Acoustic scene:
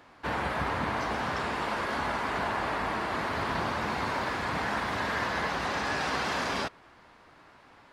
street